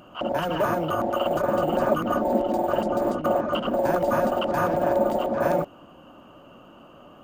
Bed of shuffling static with pulses of throaty mid-lo bass purr inter spaced with male vocal fragment saying "and"
FX: